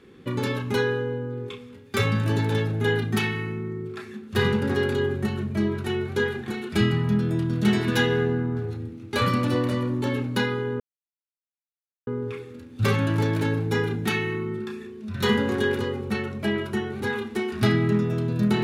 Classical Loop Guitar 4 Chords
Here I recorded three guitar parts. In the left and right channels played guitar by thirds and sixths. In the middle played by arpeggio chords, with the sequence: Bm, A, F#m, E. The track is Looped, has a minor español mood. Tempo - 100 bpm. Clean signal, without reverb or another different effect. Used classical acoustic nylon-strings guitar.
You can be using it for your needs, podcasts, samples, different projects, or just like alarm sound on your phone. Enjoy.
sequence, classic